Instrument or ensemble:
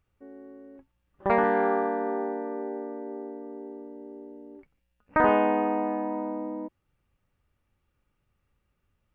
electric guitar